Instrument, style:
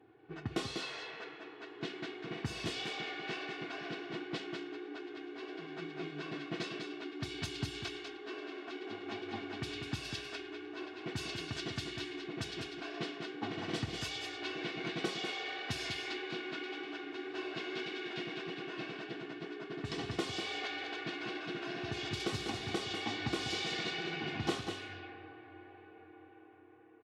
drum kit, jazz